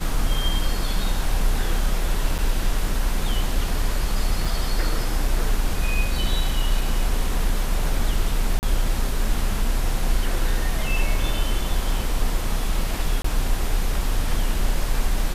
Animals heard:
Hermit Thrush, Yellow-rumped Warbler